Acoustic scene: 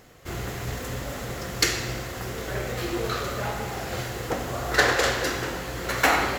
restaurant